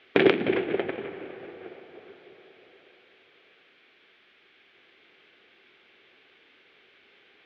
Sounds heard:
fireworks, explosion